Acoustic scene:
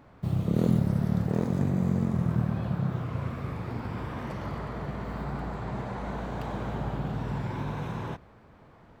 street